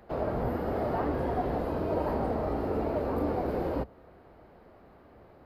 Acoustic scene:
crowded indoor